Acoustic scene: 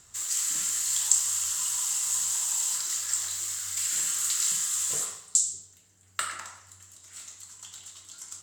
restroom